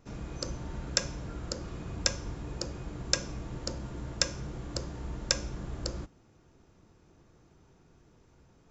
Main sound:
valve